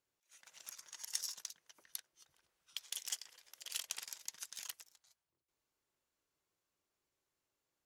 Studio recordings of handling a small metal mechanical device for foley purposes.
Originally used to foley handling sounds of a tattoo machine, but could also be used for guns, surgical instruments etc.
Recorded with an AT-4047/SV large-diaphragm condenser mic.
In this clip, I am handling the device, producing diverse clinks and ratcheting sounds.